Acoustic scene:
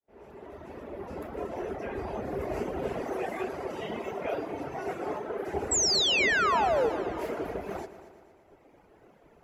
subway station